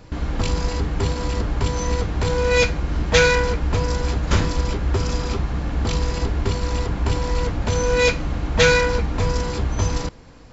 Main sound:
slide rail